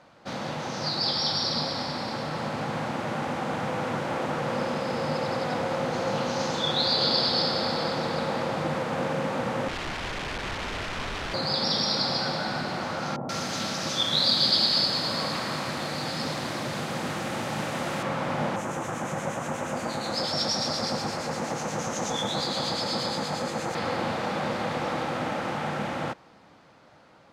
Birds and ambiance
Forest near a town. The bird sounds from the forst combine with the ambiance of the town.